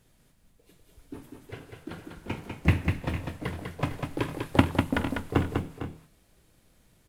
running in boots
boots, running, running-in-boots